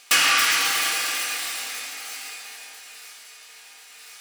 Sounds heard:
hi-hat, cymbal, percussion, musical instrument, music